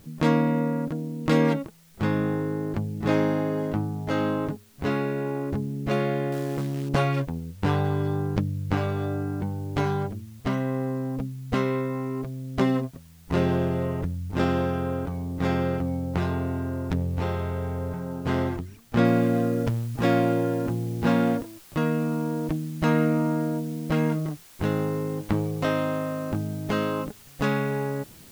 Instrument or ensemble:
acoustic guitar